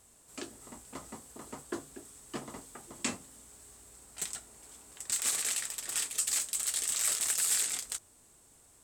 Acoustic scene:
kitchen